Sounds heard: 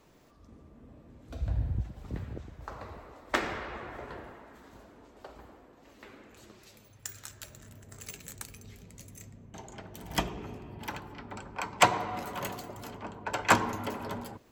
door open close, footsteps, keychain